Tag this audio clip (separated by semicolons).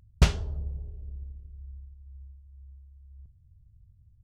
1-shot; drum; velocity